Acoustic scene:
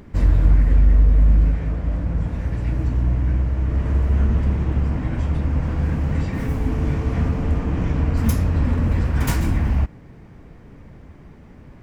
bus